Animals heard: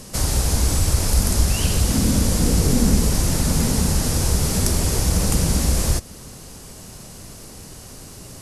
Great Crested Flycatcher